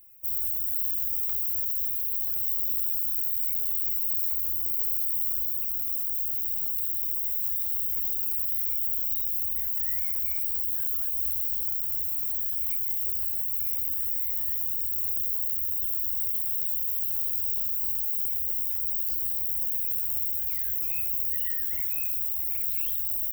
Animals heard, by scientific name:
Roeseliana roeselii